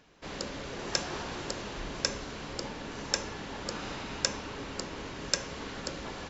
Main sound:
valve